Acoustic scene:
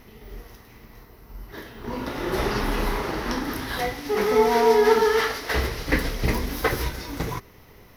elevator